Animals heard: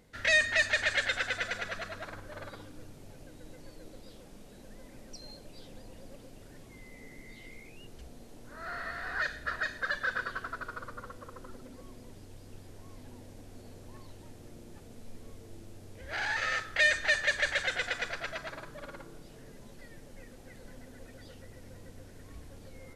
Chinese Hwamei, Erckel's Francolin, Hawaii Amakihi, Warbling White-eye